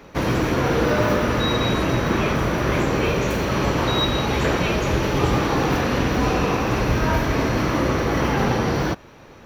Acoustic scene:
subway station